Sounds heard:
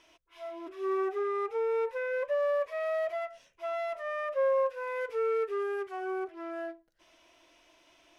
wind instrument and woodwind instrument, musical instrument, music